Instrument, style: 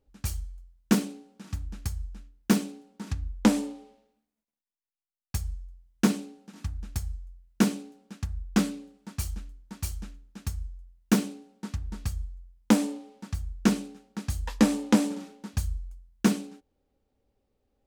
drum kit, hiphop